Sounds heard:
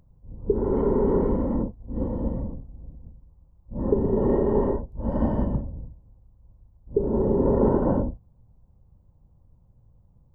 breathing, respiratory sounds